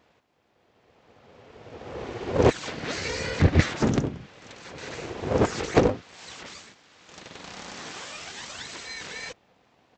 Eerie sounding ghost scratching noise
Scratch, Creaking, Squeak, Reverse, Eerie